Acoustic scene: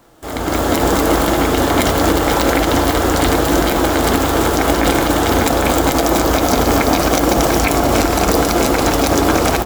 kitchen